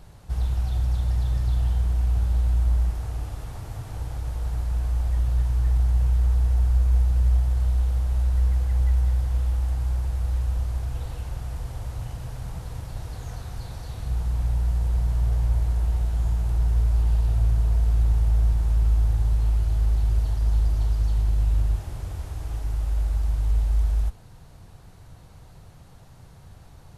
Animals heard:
American Robin, Ovenbird